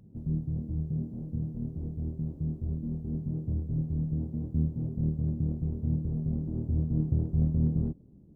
Pulsing Drone Ambience 2
ambient, atmosphere, pulse, pulsing, spooky, thrill